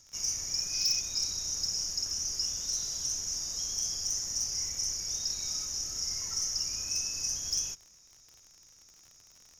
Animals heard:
Barred Forest-Falcon, Dusky-capped Flycatcher, Dusky-capped Greenlet, Hauxwell's Thrush, Piratic Flycatcher, Undulated Tinamou